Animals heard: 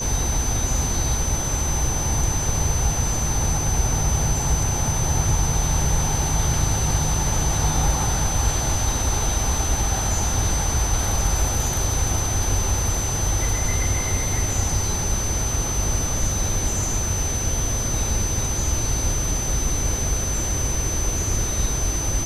unidentified bird